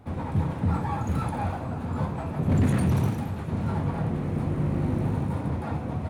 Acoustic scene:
bus